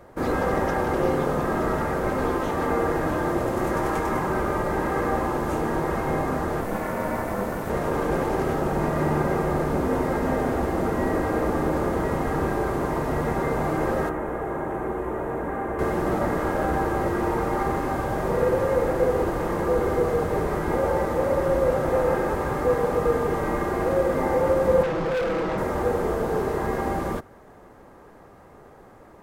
Sunday morning in town in the winter. One can hear birds and some churchbells. iRiver IHP 120 and the Soundman OKM II microphones with the A 3 adapter.
backyard, churchbells, field-recording